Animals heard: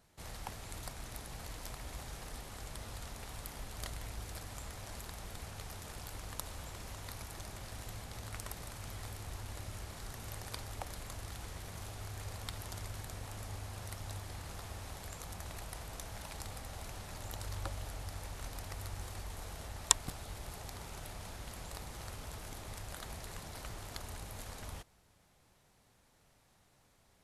Black-capped Chickadee